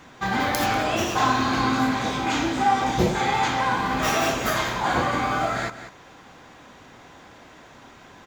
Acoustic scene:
cafe